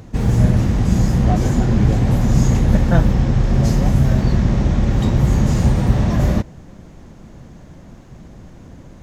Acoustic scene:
subway